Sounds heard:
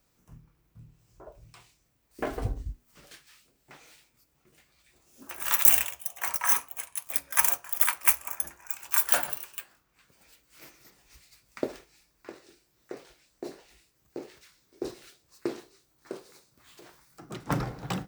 door open close, footsteps, keychain, window open close